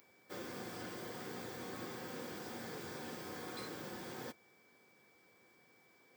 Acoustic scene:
subway